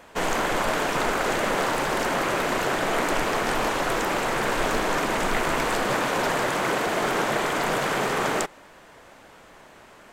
The sound of a small river in east Iceland. Recorded on a Zoom-H6 microphone